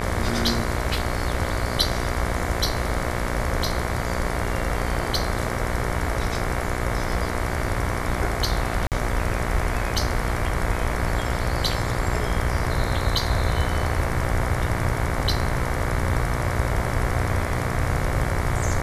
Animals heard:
American Robin, Red-winged Blackbird